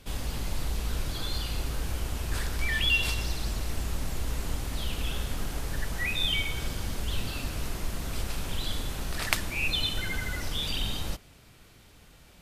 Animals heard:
Black-and-white Warbler, Red-eyed Vireo, Wood Thrush